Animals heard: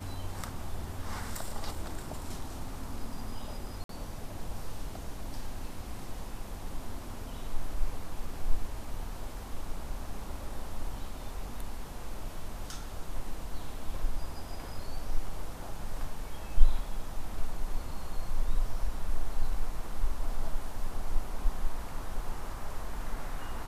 Black-throated Green Warbler, Blue-headed Vireo, Hermit Thrush